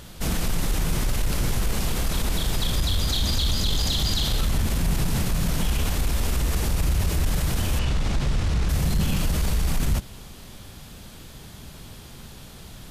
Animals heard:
Ovenbird, Red-eyed Vireo